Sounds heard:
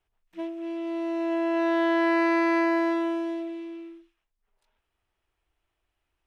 wind instrument and woodwind instrument, musical instrument, music